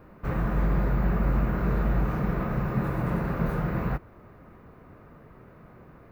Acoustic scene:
elevator